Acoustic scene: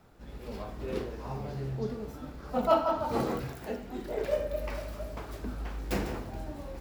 restaurant